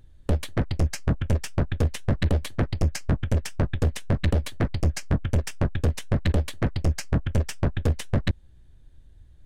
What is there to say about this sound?
Drum Loop 3 - 119 Bpm
119, loop, drum, 3, bpm